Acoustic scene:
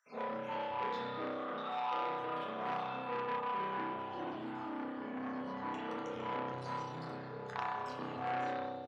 restaurant